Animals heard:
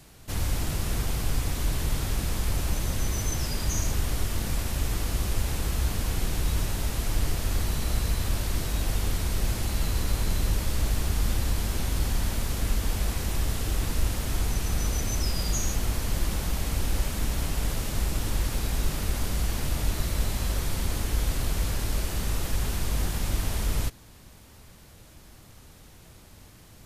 Black-throated Green Warbler, Winter Wren